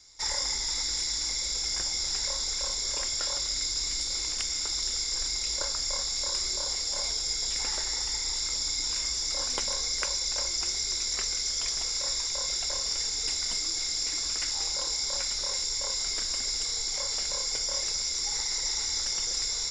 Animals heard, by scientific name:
Boana albopunctata, Boana lundii